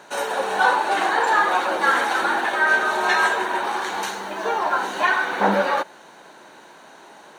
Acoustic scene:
cafe